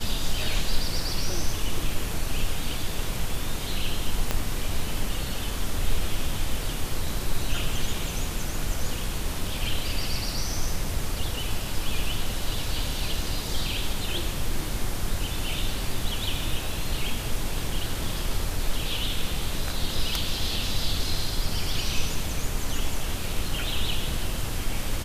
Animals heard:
Black-and-white Warbler, Black-throated Blue Warbler, Eastern Wood pewee, Ovenbird, Red-eyed Vireo